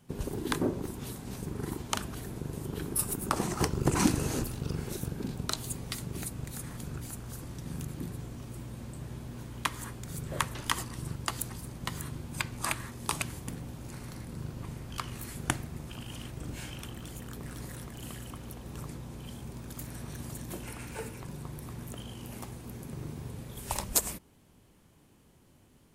Raw unedited recording of me trying to record a cat with a DS-40.